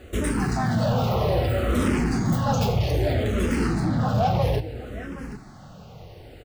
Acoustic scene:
restaurant